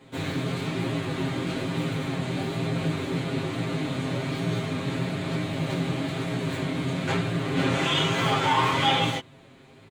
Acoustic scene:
subway